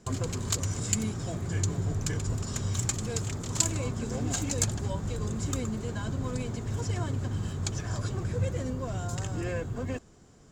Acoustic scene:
car